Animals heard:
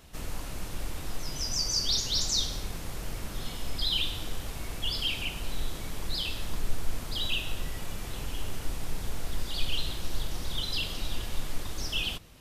Black-throated Green Warbler, Chestnut-sided Warbler, Red-eyed Vireo